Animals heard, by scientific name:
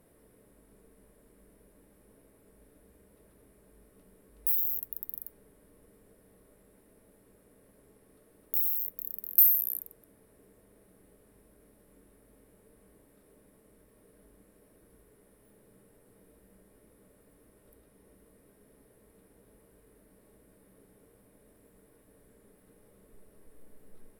Isophya longicaudata